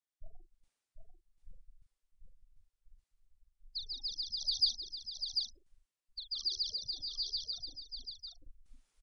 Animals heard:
Dark-eyed Junco, unidentified bird